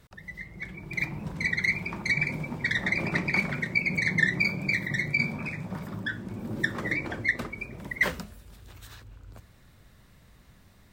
Squeaky mop bucket
wheels, Squeaky, plastic, bucket